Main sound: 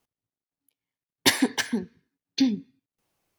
throat clearing